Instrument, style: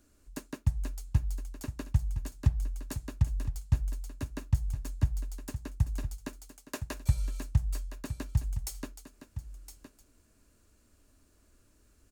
drum kit, afrobeat